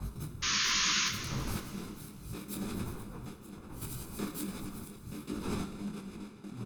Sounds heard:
drum, drum kit, percussion, musical instrument, music